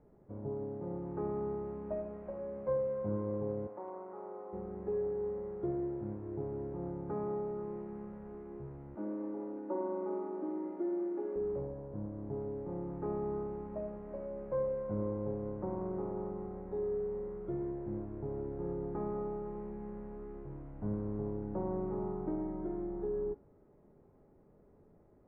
Relaxing Piano Music (Loop)
Remixed tracks:
Track: 53
Genre: Piano
I'm experimenting with 4th minor chord in the major scale. Still working for full music.
Chill, Music, Orchestra, Piano, Relaxing, String, Woodwind